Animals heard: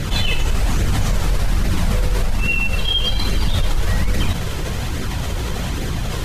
Black-and-white Warbler, Hermit Thrush, Mourning Dove